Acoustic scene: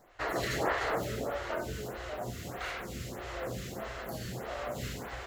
restaurant